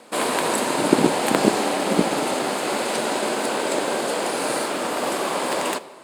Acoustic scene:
residential area